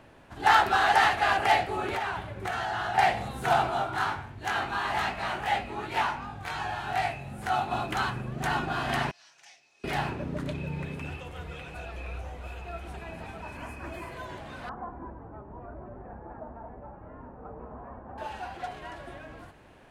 marcha de las putas y maracas 11 - mas gritos
Nunca sumisas, cada vez somos más. A la calle los mirones.
calle, chile, crowd, gritos, leonor, maracas, marcha, protest, protesta, putas, santiago, silvestri, street